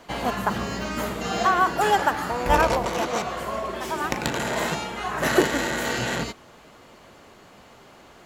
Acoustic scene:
cafe